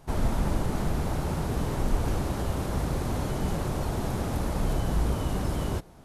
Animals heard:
Red-winged Blackbird